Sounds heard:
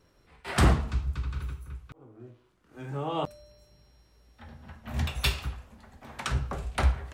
bell ringing, door open close, keychain, wardrobe drawer open close